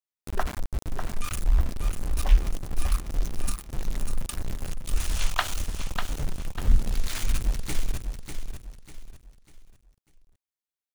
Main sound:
drip